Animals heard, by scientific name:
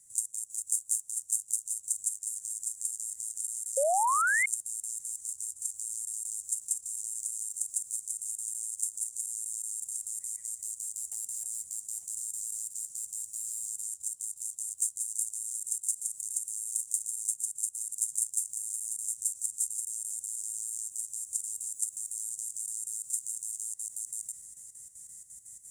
Diceroprocta texana